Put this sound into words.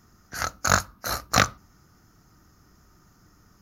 Small piggy sound.
Recorded by simple mobile phone.
animal, farm, pig, piggy